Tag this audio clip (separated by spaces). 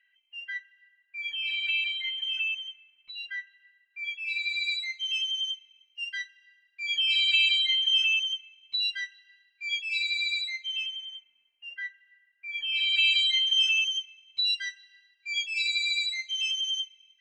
birds cartoon-sfx electric electronic for-animation